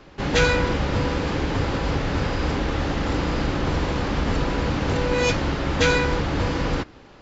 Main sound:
slide rail